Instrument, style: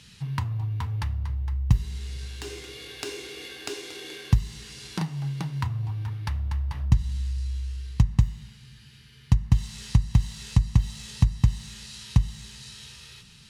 drum kit, rock